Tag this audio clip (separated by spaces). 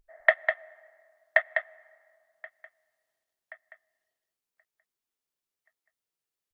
electronic slap